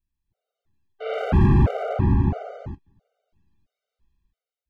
Mysterious Scary Moment
This special sound I created while using "RICHERlandTV's" sound and I normalized a small part of the very end then faded in and out. I hope you guys enjoy.
Here is the link to the orignal:
Alien, Changed, Creepy, Edit, Fade-In, Fade-Out, Horror, Mysterious, Normalized, RICHERlandTV, Scary, Science-Fiction, Sci-Fi, Spooky, Strange